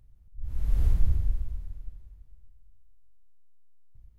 Woosh Low 04
White noise soundeffect from my Wooshes Pack. Useful for motion graphic animations.